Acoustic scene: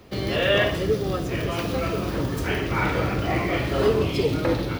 restaurant